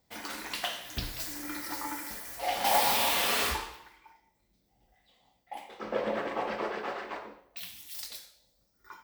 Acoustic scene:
restroom